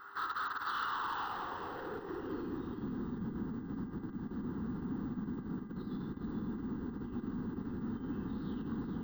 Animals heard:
Blue-headed Vireo, Hermit Thrush